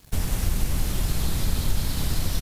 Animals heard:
Black-throated Green Warbler, Ovenbird